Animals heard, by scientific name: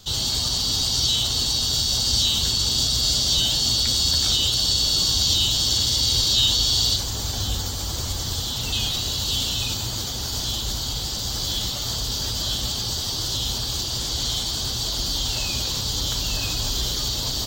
Neotibicen pruinosus